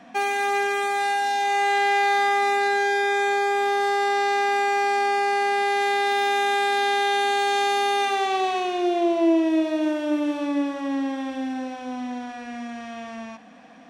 This Old Footage Of Siren Horn Alert From Czech Republic In May 2006!
This May Be A Alert Or Horn That’s Because This An Old Audio I Recorded With My Old Camera I Buy In January 2005! This May Be A Horn Alerts In Random Cities And Towns Wile I Record This In Railways And Signals!
2007, Disk, Old-Camera, Horn, Sound, Czech, Old, Republic